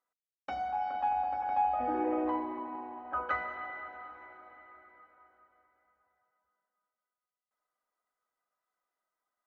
A small classical conclusion.
end, exclamation-mark, finish